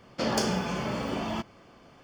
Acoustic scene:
cafe